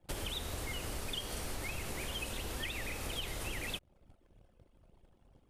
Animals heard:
Black-headed Grosbeak